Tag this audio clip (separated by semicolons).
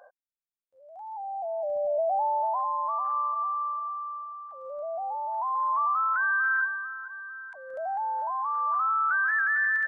adventure; after; bright; cheerful; comes; game; happy; harmony; journey; meadow; movie; positive